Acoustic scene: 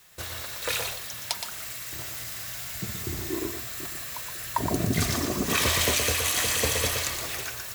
kitchen